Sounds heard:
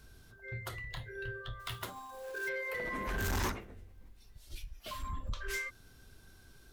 keyboard typing, phone ringing